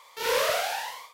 ////////// Made using Audacity (only) :
Generate 1 whistle form
Saw 440Hz to 1320
Linear interpolation
Applied GVerb
Roomsize = 75,75 / Reverb time = 7,575 / Damping = 0,5 / Input Bandwidth = 0,75 / Dry signal level (dB) = -70,0 / Early reflection level (dB) = 0,0 / Tail level (dB) = -17,5
Normalized the track to -0,10 dB
Applied long fade out
////// Typologie : Continue variée (V)
////// Morphologie :
Masse : son seul nodal (gradation)
Timbre : Acide, montant en puissance, aggressif
Grain : Rugueux
Allure : Pas de vibrato
Attaque : violente et soudaine, tempérée par le fondu en fin
Profil mélodique : variation serpentine (sifflement)
Profil de masse / calibre : sons égalisés